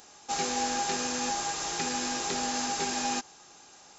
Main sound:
slide rail